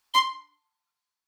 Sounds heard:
bowed string instrument, musical instrument, music